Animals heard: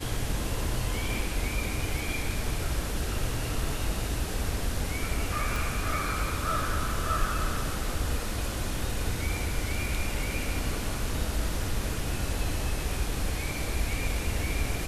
American Crow, Tufted Titmouse